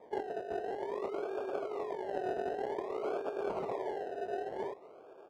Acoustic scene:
subway